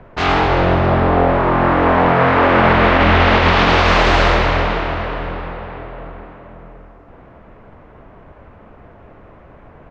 Synth Scary Note Pitch Slides Down Reverb